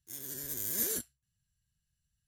BS Zip 2
metallic effects using a bench vise fixed sawblade and some tools to hit, bend, manipulate.
Buzz, Zip, Rub, Grind, Scratch